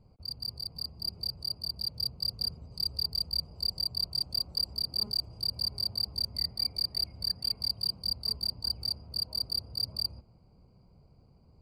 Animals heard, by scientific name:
Gryllus campestris